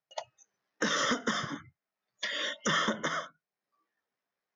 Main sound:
cough